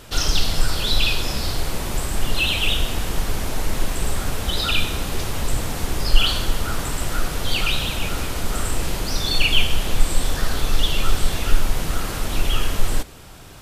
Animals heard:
American Crow, Ovenbird, Red-eyed Vireo